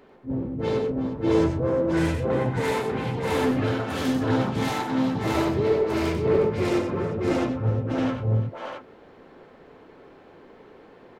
Raven 2b loop
Proof of concept that a musical loop with lots of instruments can still be processed into something very different and usable in a different musical context.
Used luckylittleraven's loop:
Volcano dual filter with various LFOs controlling the frequency of the two filters in series mode.
Since some of the controlling LFOs were very slow I played the original loop twice. I think in this one it cycles through the whole LFO sequence on the filter cutoff frequencies.
Ping-pong delay added for spaciousness...
The cadence of the filter movement gives this loop a slower pace than the original, while the range of the frequency sweep still manages to keep some drama/excitment.
120-bpm, C-major, filter, loop, music, musical, sequenced-filter